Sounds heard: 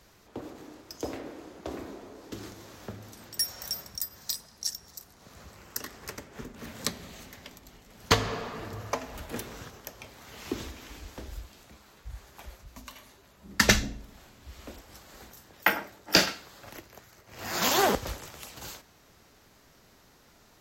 door open close, footsteps, keychain